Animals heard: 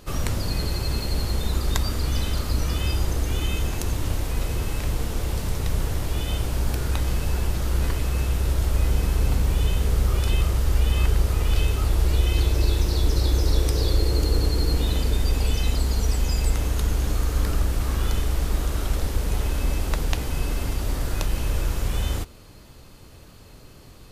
American Crow, Black-and-white Warbler, Ovenbird, Red-breasted Nuthatch, Winter Wren